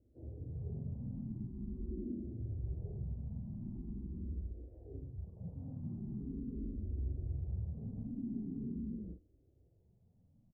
Futuristic Battlefield
Source sounds - Laser sound effects made in NI Massive. Cinematic bass drums. and drones all processed in Alchemy's spectral synthesis function. Then sent to New Sonic Art's 'Granite' for an extremely heavy touch of granular manipulation mainly using the 'space' and 'speed' function.